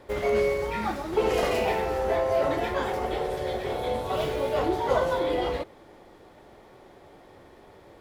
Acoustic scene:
crowded indoor